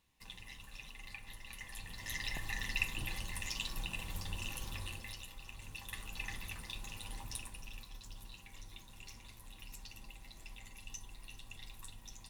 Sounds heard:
bathtub (filling or washing), domestic sounds and home sounds